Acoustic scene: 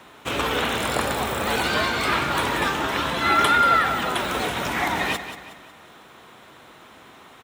park